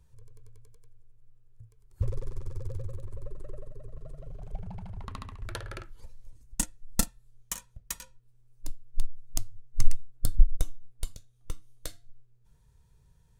Ruler Boing
A dry cartoon boing. Created using a large heavy ruler and a desk, several articulations.
Recorded in mono using a single Rode Oktava through a Focurite interface direct into PT10.